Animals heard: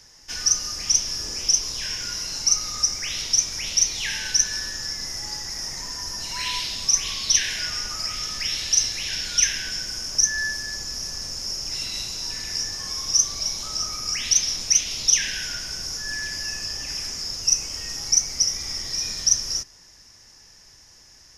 Black-capped Becard, Black-faced Antthrush, Bright-rumped Attila, Buff-breasted Wren, Dusky-capped Greenlet, Screaming Piha